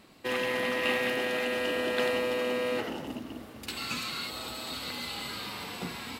An automatic pod-style coffee maker. The machine sounds are loud and jarring. You can also hear some coffee pouring into a cup, the water filling and the machine spewing out the coffee pod.
Recorded on a Samsung Galaxy S3